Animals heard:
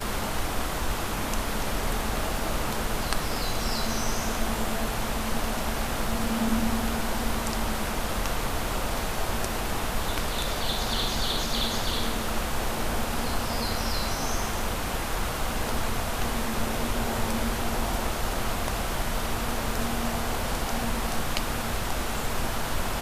Black-throated Blue Warbler, Blackburnian Warbler, Ovenbird